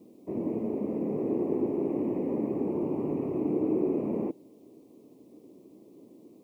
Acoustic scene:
street